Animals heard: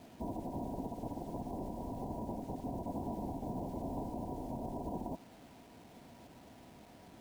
Black-throated Green Warbler